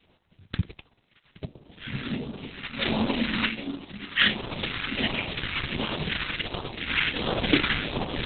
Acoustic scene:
restroom